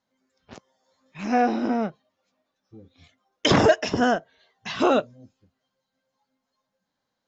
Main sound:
cough